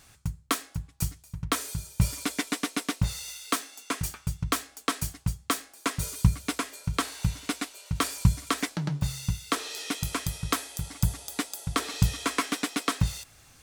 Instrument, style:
drum kit, rock